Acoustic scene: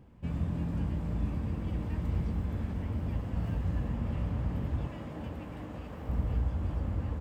bus